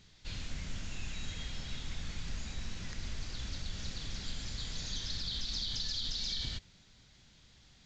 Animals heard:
Black-capped Chickadee, Hermit Thrush, Ovenbird, Rose-breasted Grosbeak